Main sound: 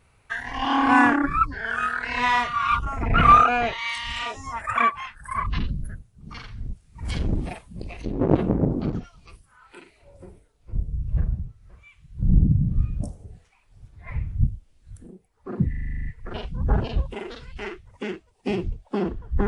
shout